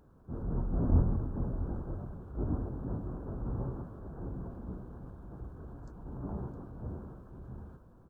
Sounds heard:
thunder, thunderstorm